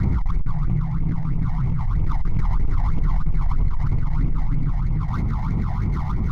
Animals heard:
Eastern Wood pewee, Mourning Warbler